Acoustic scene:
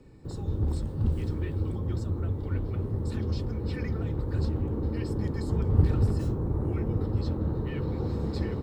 car